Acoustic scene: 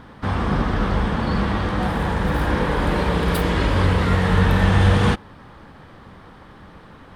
street